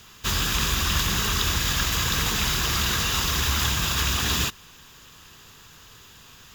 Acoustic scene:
park